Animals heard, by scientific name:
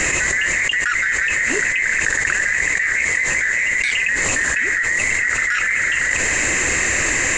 Boana bischoffi, Leptodactylus latrans, Sphaenorhynchus surdus